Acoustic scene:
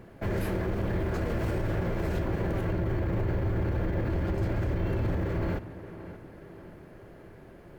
bus